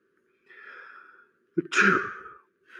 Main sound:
sneeze